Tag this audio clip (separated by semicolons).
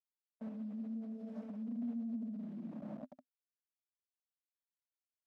carol; christmas; ebenezer; scrooge